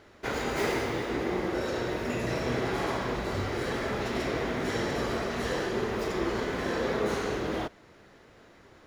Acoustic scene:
restaurant